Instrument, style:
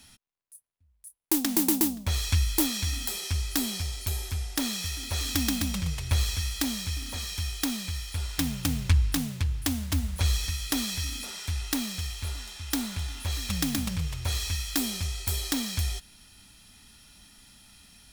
drum kit, rock